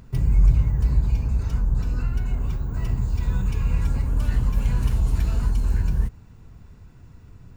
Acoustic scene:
car